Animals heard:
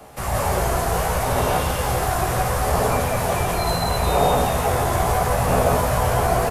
Black-capped Chickadee